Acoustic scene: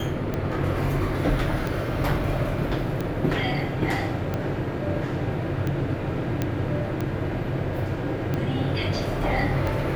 elevator